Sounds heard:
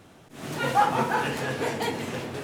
laughter, human voice